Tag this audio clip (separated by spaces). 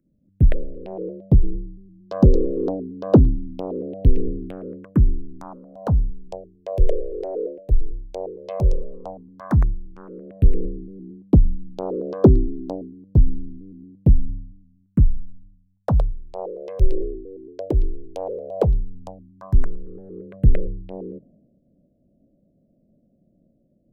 modular digital beat bass